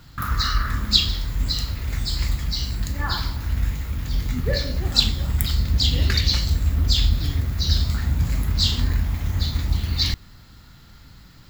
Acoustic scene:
park